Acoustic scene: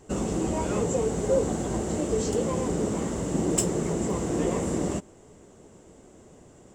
subway